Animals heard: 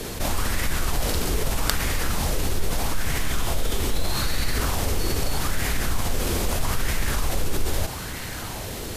Black-throated Blue Warbler, Black-throated Green Warbler